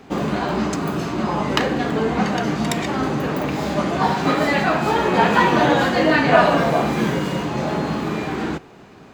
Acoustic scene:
restaurant